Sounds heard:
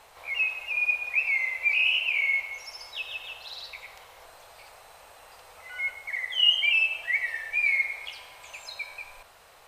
bird, wild animals, animal